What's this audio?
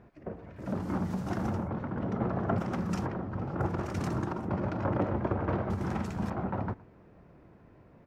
Recycle Bin Roll Stop Plastic Wheel Cement 2
roll, recycle-bin